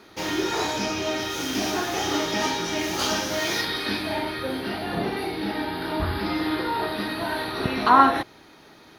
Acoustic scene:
restaurant